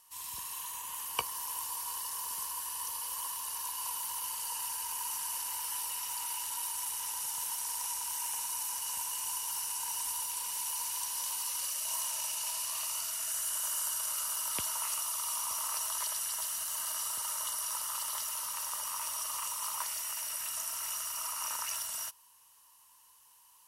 aspirin tablet dissolves in water
the sound of an aspirin tablet dissolving in water
aspirin, water, dissolves, tablet